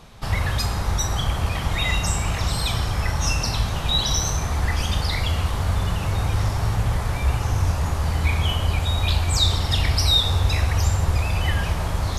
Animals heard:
Eastern Towhee, Gray Catbird